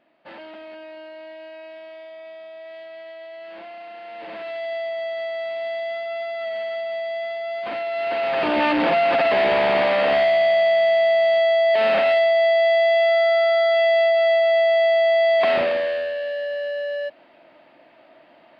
Made for me by Ice Cream Factory Studio in Austin TX: a reverend guitar into a blackstar overdrive into a Blues Jr. Into an SM57 with a transformer mod into a Manley force four preamp into an SSL converter.
electric, mono, guitar